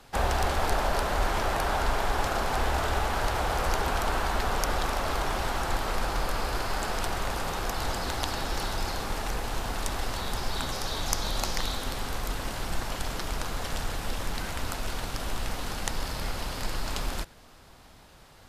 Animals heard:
Ovenbird, Pine Warbler